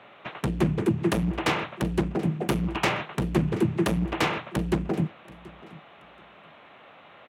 dnb distorted atmosphere rhythm 175
Dark beat layer you can use with drum & bass beat.
175bpm, dance, dark, deep, dnb, effect, jungle, processed, rhythm, stereo